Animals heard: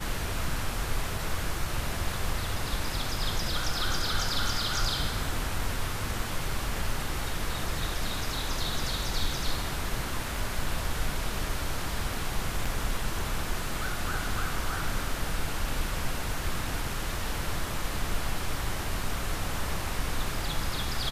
American Crow, Ovenbird